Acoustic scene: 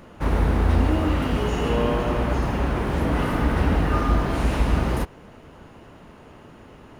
subway station